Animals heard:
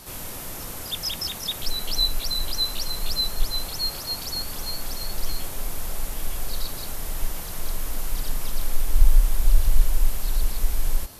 American Pipit